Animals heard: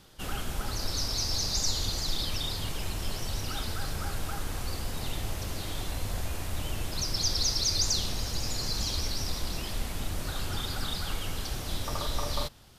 American Crow, Chestnut-sided Warbler, Eastern Wood pewee, Mourning Warbler, Ovenbird, Red-eyed Vireo, Yellow-bellied Sapsucker